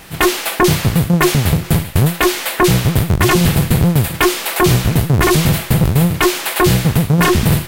Aerobic Loop -24
A four bar four on the floor electronic drumloop at 120 BPM created with the Aerobic ensemble within Reaktor 5 from Native Instruments. Very weird electro loop. Normalised and mastered using several plugins within Cubase SX.